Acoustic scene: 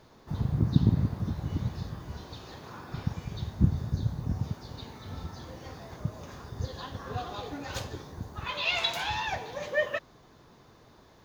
residential area